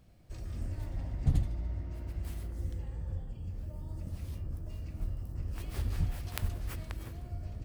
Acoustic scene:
car